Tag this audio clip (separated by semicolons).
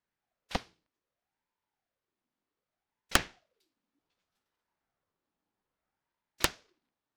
target; arrow-hits-target